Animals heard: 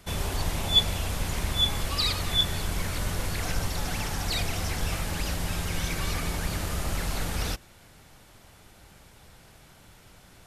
Parrot-billed Sparrow